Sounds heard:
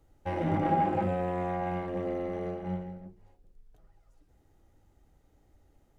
bowed string instrument, musical instrument, music